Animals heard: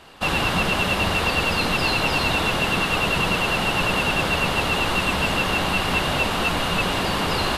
Cabanis's Ground-Sparrow